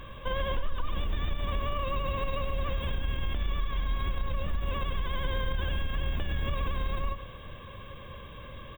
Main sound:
mosquito